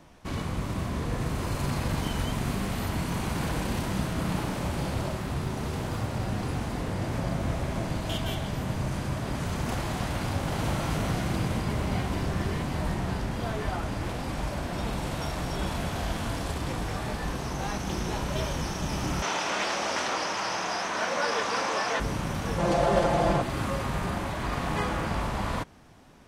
traffic medium night crickets busy intersection throaty motorcycles mopeds cars people nearby trying to be ambient but some close stuff Kampala, Uganda, Africa 2016
Africa, Uganda, busy, cars, crickets, intersection, medium, mopeds, motorcycles, night, people, throaty, traffic